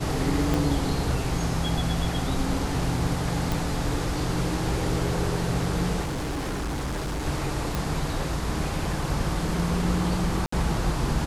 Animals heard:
Gray Catbird, Song Sparrow